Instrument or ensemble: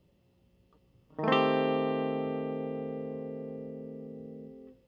electric guitar